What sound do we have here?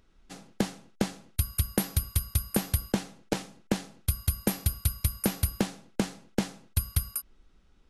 A drum pattern in 7/4 time. Decided to make an entire pack up. Any more patterns I do after these will go into a separate drum patterns pack.
7, 7-8, 8, drum, full, kit, pattern